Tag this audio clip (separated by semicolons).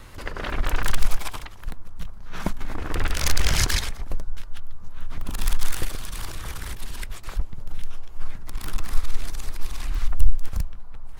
Book; Pages; Flip